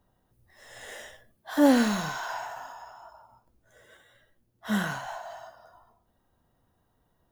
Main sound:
sigh